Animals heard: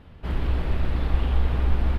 Red-eyed Vireo